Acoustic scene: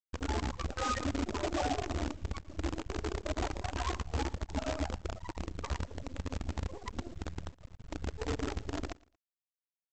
restaurant